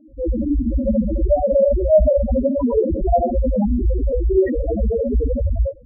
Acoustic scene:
subway station